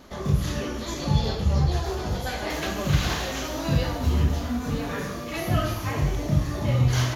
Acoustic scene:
cafe